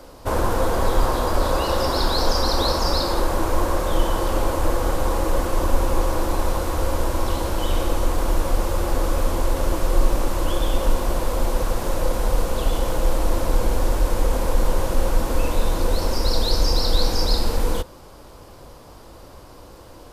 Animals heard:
Blue-headed Vireo, Common Yellowthroat, Ovenbird